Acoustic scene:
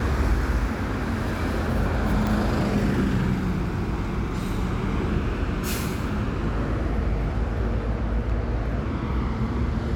street